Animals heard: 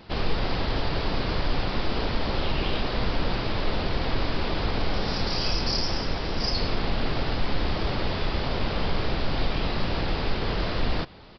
Northern Parula